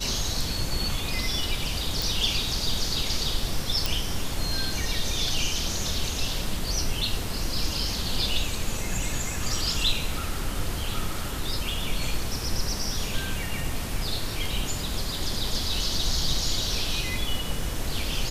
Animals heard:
American Crow, Black-and-white Warbler, Black-throated Blue Warbler, Black-throated Green Warbler, Mourning Warbler, Ovenbird, Red-eyed Vireo, Wood Thrush